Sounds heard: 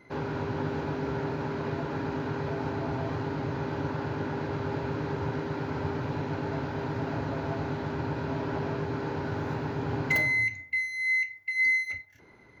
microwave